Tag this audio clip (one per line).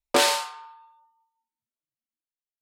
1-shot
velocity
multisample
drum
snare